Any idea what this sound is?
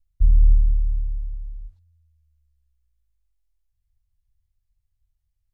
kik4a-dry
drum, experimental, hits, idm, kit, noise, samples, sounds, techno